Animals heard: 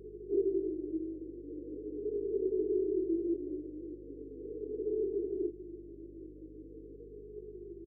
Golden-crowned Kinglet, Ovenbird